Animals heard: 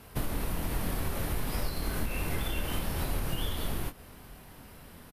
Blue-headed Vireo, Hermit Thrush